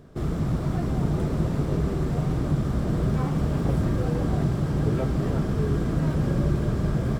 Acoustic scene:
subway